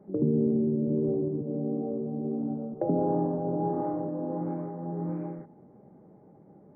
Some Loops (Pitched 01)
hop, piano, nice, funky, melodic, emotional, keys, trap, loops, untuned, minor, hip, lofi